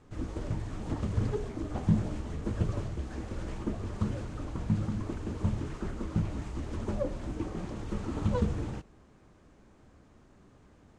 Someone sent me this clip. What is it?
Paddle boat on water